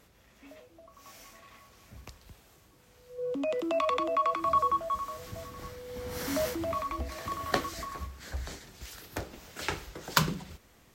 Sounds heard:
footsteps, light switch, phone ringing